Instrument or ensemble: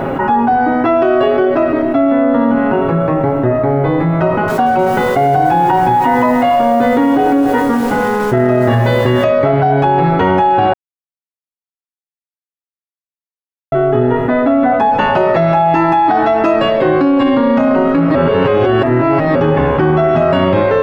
solo piano